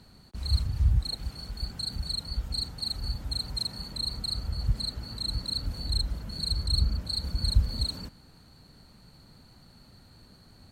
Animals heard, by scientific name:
Gryllus campestris